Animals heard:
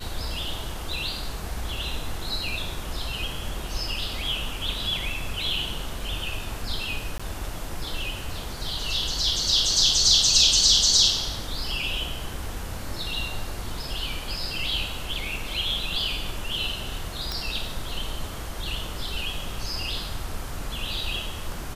Ovenbird, Red-eyed Vireo, Scarlet Tanager